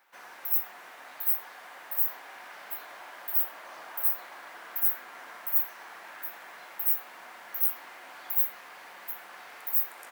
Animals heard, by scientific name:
Poecilimon luschani